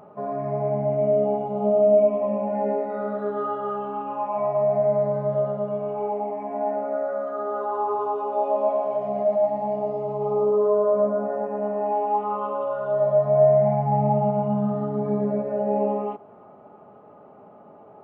angelic alien choir
done on reason on the malstrom graintable synth.
alien, futuristic, sci-fi, atmospheric, angelic, ethereal, soundscape, science-fiction